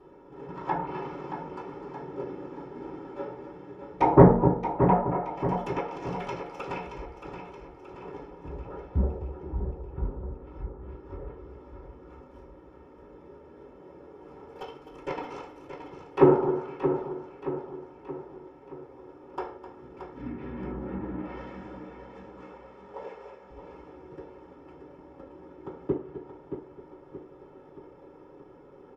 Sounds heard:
door open close, footsteps, keychain